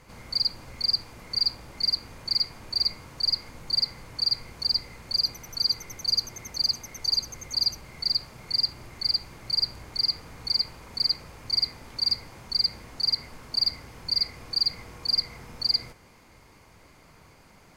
crickets chirping (with other bugs)
night, cricket, crickets, insects, ambience, field-recording, nature, summer, bug, chirp, bugs, insect, zoomh5